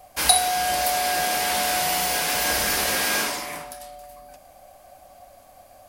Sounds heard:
bell ringing, vacuum cleaner